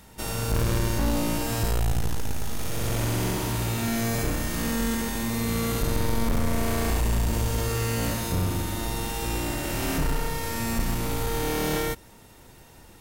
extreme noise fltr1
WATCH OUT FOR YOUR SPEAKERS (and ears).A resulting sample of a very simple patch with just some noise~, saw~, comb~-filters and of course feedbackloops in a study of noise-filtering.